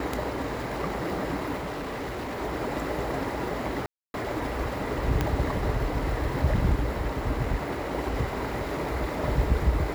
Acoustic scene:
park